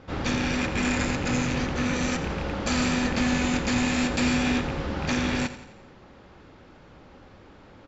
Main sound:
slide rail